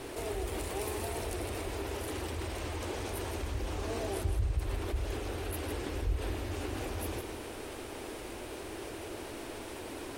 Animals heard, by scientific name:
Pholidoptera griseoaptera